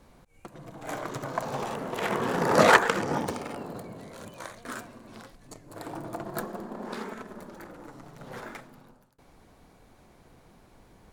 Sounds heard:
skateboard, vehicle